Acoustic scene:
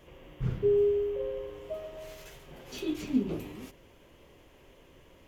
elevator